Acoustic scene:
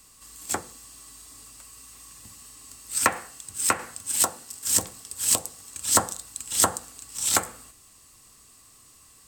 kitchen